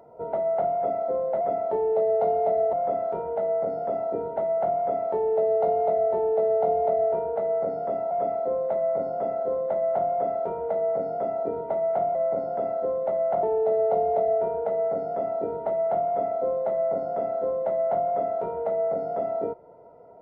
Piano loops 076 octave up long loop 120 bpm
120, 120bpm, bpm, free, loop, music, Piano, pianomusic, reverb, samples, simple, simplesamples